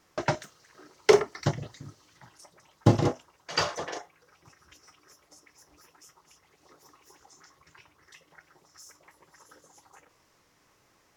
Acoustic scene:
kitchen